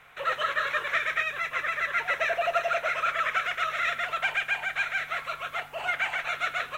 two kookaburras in duet recorded in queensland